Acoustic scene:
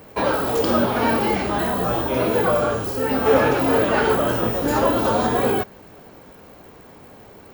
crowded indoor